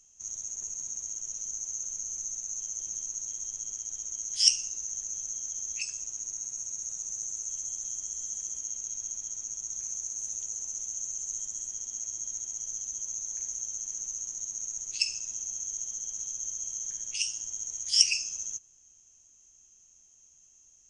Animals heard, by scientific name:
Dendropsophus minutus, Leptodactylus podicipinus